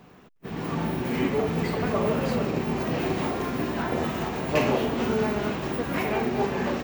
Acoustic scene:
cafe